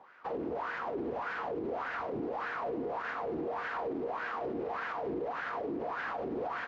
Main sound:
fan